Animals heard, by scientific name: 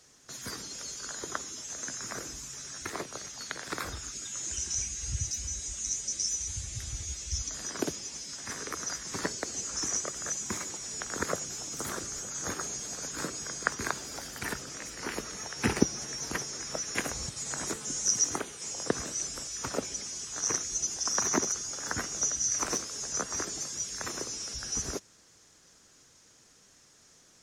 Thopha saccata